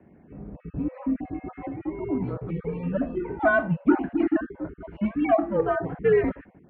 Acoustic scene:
cafe